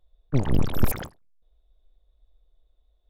One in a series of short, strange sounds while turning knobs and pushing buttons on a Synthi A.